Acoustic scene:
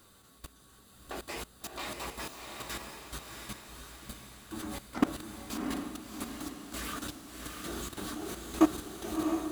kitchen